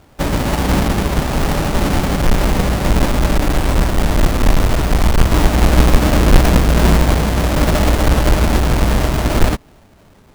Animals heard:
Black-capped Chickadee